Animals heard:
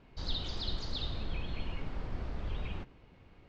Black-throated Green Warbler, Ovenbird, Red-eyed Vireo